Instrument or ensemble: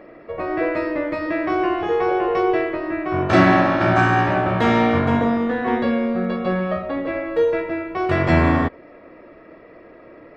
solo piano